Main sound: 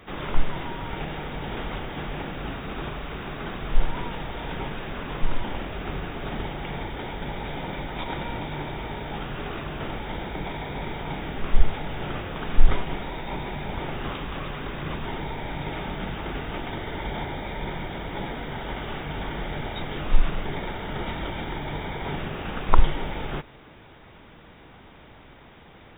mosquito